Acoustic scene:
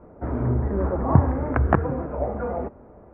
restaurant